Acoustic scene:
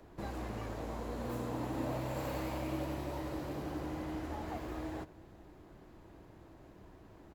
street